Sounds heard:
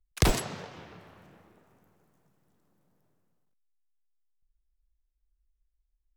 explosion